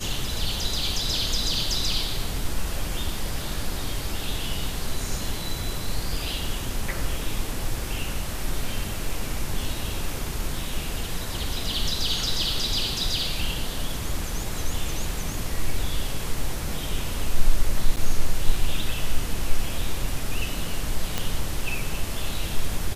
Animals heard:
Black-and-white Warbler, Black-throated Blue Warbler, Ovenbird, Red-eyed Vireo